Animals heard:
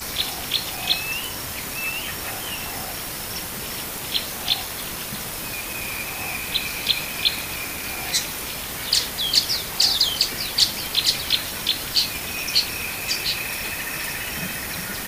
Gray-backed Camaroptera, Green Woodhoopoe